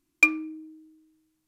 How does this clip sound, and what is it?
A balafon I recorded on minidisc.
percussive, africa